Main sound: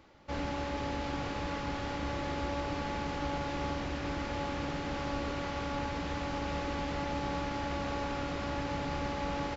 fan